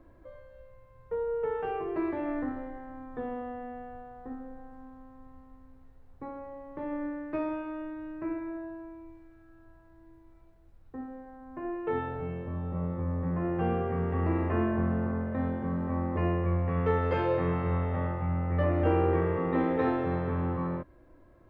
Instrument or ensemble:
solo piano